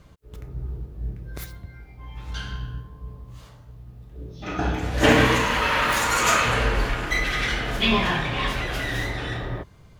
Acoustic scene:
elevator